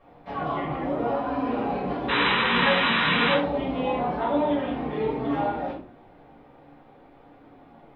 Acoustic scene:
cafe